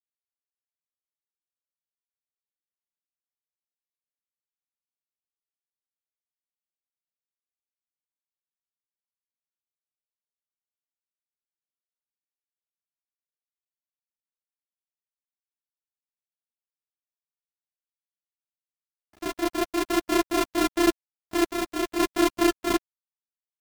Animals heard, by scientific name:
Gryllus campestris